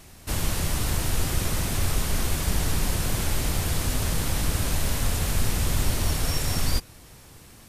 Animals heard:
Black-throated Green Warbler